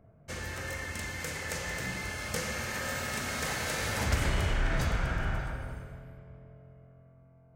Drum End8
This set of bit for your finals or transition in the trailers.
Use this for your epic cinematic trailer! Or...as you wish :) it's 100% free for all!
Real-time recorded, in Edison by FruityLoops.
In the end, i use Sony SoundForge for volume control edited.
Thanks all, and Enjoy, my Best Friends!
drum, horror, movie-trailer, rhythm, epic-sound, bass, trailer, tribal, trailer-end, dance, loop, epic-drum, deep, beat, end-trailer, mystic, kick, transition-beat